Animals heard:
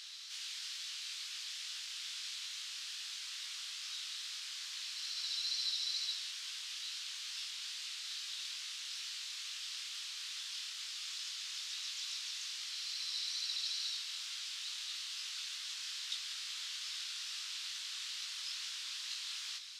Chipping Sparrow, Pine Warbler